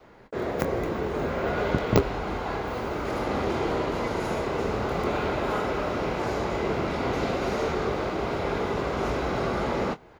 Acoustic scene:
crowded indoor